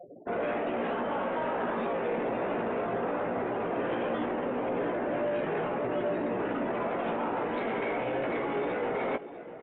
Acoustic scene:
crowded indoor